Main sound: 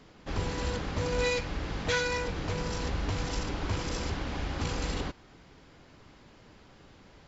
slide rail